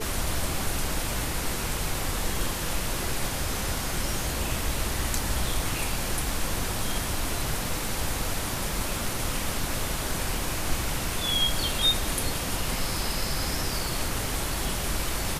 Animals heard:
Hermit Thrush, Hermit Warbler, Orange-crowned Warbler